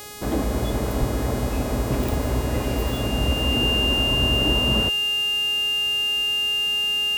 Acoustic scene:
street